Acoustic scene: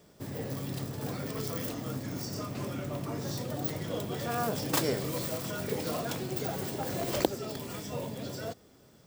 crowded indoor